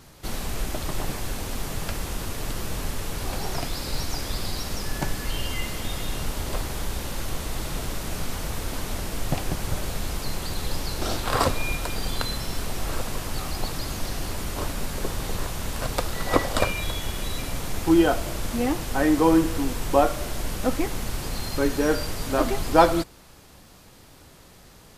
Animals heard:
Common Yellowthroat, Hermit Thrush, Magnolia Warbler